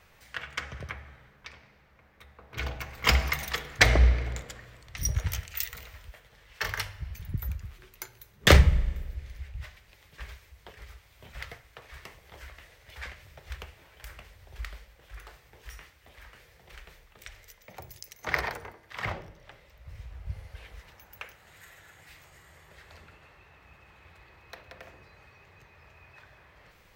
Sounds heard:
door open close, footsteps, keychain, window open close